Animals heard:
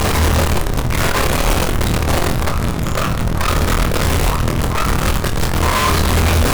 Canada Goose, Northern Cardinal, Red-bellied Woodpecker, Red-winged Blackbird